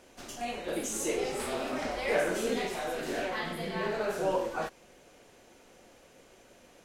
crowd int high school hallway tight light active seniors and some close lockers2